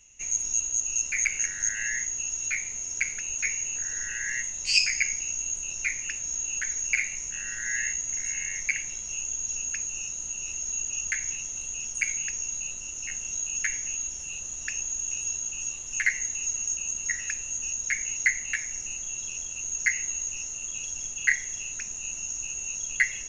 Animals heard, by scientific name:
Dendropsophus minutus, Leptodactylus podicipinus, Pithecopus azureus